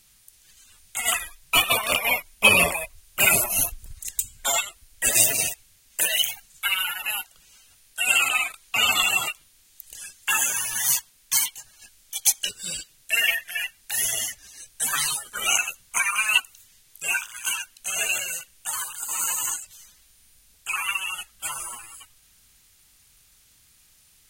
strangle pain
pain, anguish, agony, strangle, grunt, painful